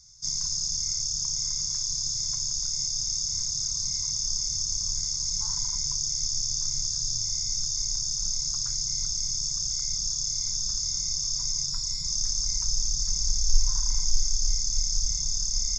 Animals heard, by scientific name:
Boana albopunctata, Physalaemus cuvieri